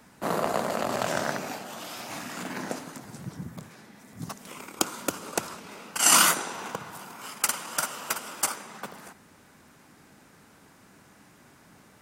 skate fx
Just some random skate sounds made with different parts of the blade. some deep edges, scrapes, scratches, skids, toe picks, stamps etc...
solo skating in an empty rink
figure-skating, ice, ice-skating, winter